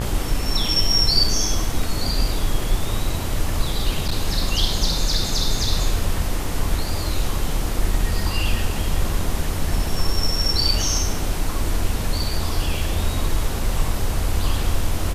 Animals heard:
Black-throated Green Warbler, Eastern Wood pewee, Hermit Thrush, Ovenbird, Red-eyed Vireo